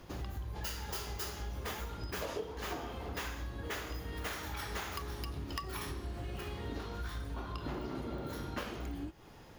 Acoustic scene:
restaurant